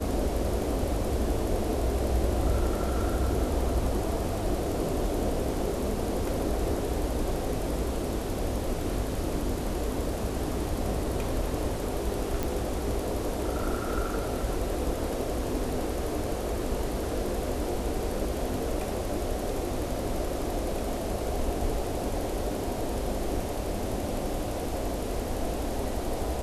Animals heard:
Downy Woodpecker